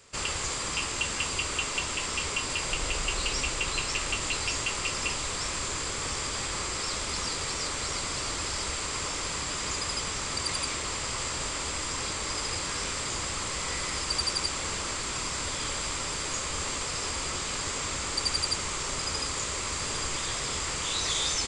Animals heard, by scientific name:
Sphaenorhynchus surdus